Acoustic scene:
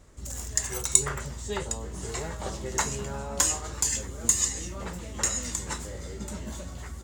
restaurant